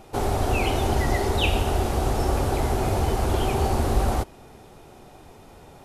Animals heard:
Baltimore Oriole